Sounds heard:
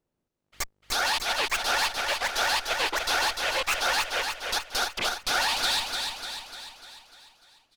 scratching (performance technique), musical instrument, music